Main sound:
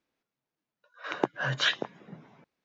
sneeze